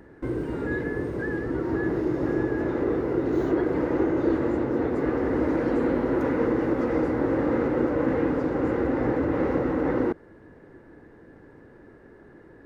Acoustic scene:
subway